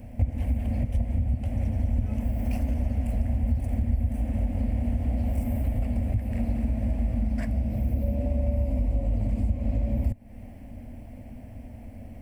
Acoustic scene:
residential area